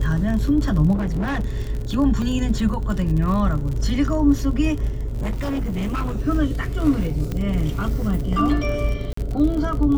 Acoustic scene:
car